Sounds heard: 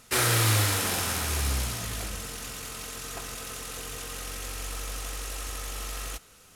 car, vehicle, motor vehicle (road)